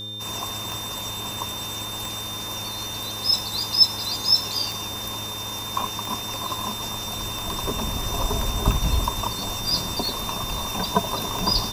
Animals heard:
Cinnamon-chested Bee-eater